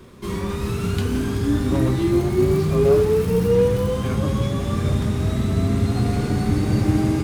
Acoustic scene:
subway